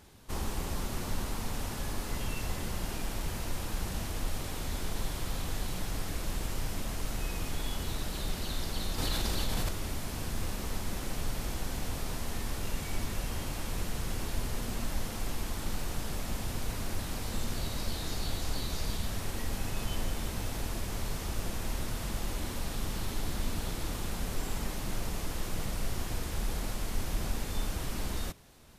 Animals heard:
Brown Creeper, Hermit Thrush, Ovenbird